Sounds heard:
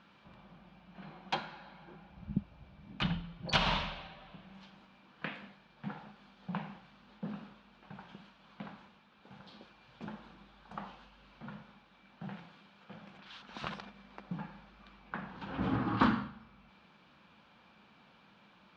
door open close, footsteps, wardrobe drawer open close